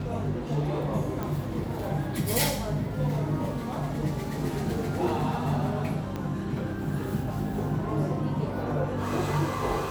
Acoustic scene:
cafe